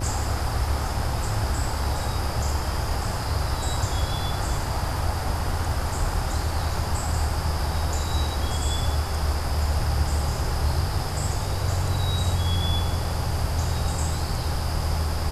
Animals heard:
Black-capped Chickadee, unidentified bird